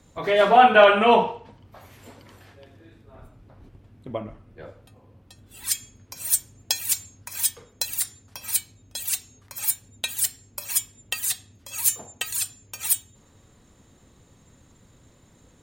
THE RATT24 1
My friend sharpening a knife at different speeds. Using a MKH60 and SoundDevices 744T HD recorder.
knife, sharpen, sharpening-knife, sharpen-knife